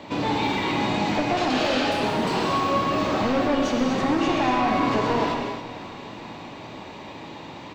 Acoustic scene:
cafe